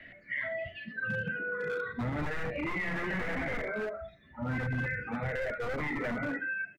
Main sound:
sigh